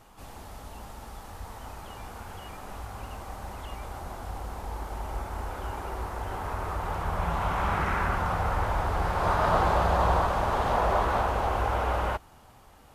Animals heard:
American Robin